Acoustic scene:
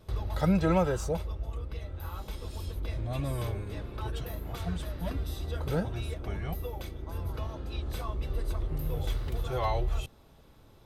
car